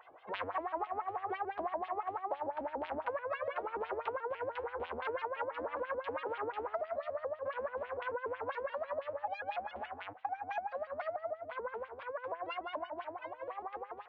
Lost Moons -=- Cosmos Blanket
A far out melody for you to enjoy... o_0